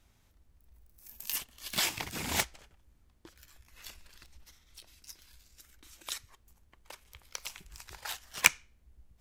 Medical stuff in packaging. It is going out.
Recorded with Zoom H2. Edited with Audacity.
cardboard, foil, foley, packaging, unpacking